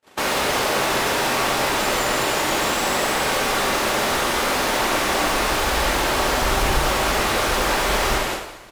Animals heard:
Golden-crowned Kinglet